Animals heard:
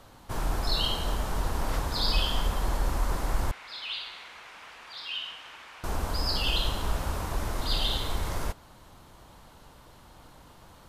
Red-eyed Vireo